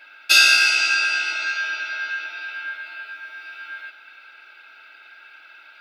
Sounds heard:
crash cymbal, cymbal, percussion, musical instrument, music